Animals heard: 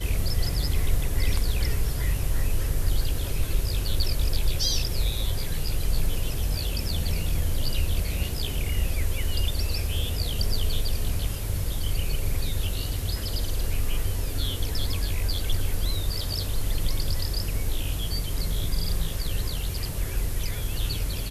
Erckel's Francolin, Eurasian Skylark, Hawaii Amakihi